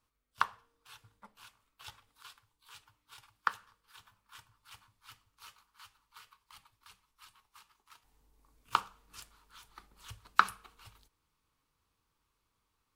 cutting a pile of pre sliced pile of vegetables with varied cutting techniques